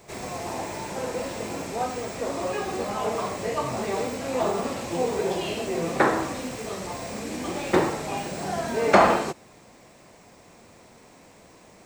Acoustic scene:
cafe